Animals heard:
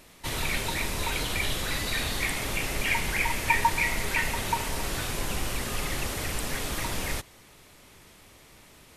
Yellow-whiskered Greenbul